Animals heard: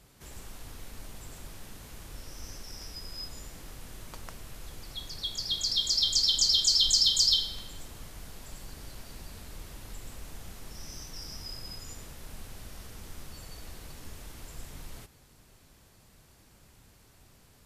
Black-throated Green Warbler, Ovenbird, Yellow-rumped Warbler